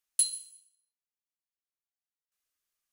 Ceramic Bell 12
bell, ceramic, chime, drum, groovy, metal, percussion, percussive, rhythm